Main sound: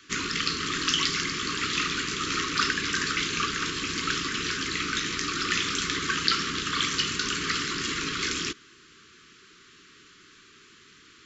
pump